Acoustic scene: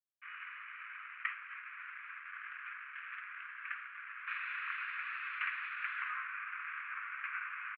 subway